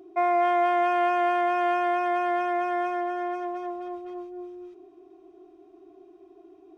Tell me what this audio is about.
Tenor Sax f3 v95
The format is ready to use in sampletank but obviously can be imported to other samplers. The collection includes multiple articulations for a realistic performance.
saxophone, tenor-sax, sampled-instruments, woodwind, sax, jazz, vst